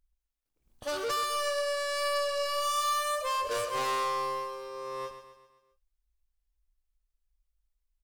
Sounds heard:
harmonica, musical instrument, music